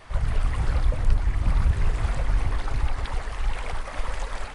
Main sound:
stream or river